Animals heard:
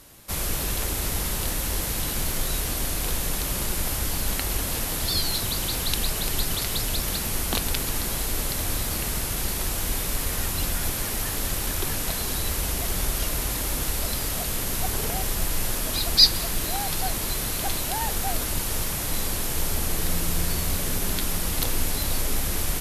Erckel's Francolin, Hawaii Amakihi